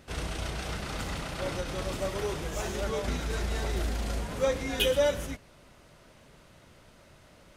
Italian market in October 1999 "campo de fiori